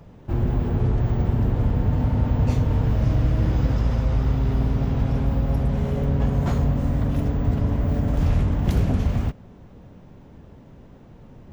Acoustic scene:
bus